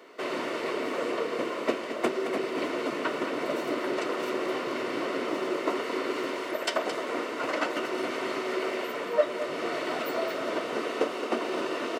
Interior Steam Train Between Carriages
Recorded inside a slow moving steam passenger train. Recorded on a Zoom 4.
steam-train, railway, train, rail